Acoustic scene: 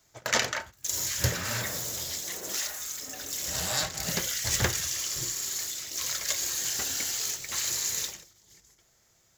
kitchen